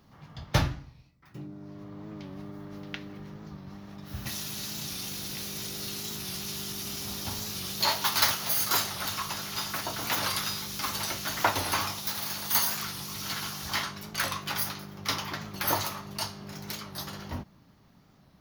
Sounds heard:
cutlery dishes, microwave, running water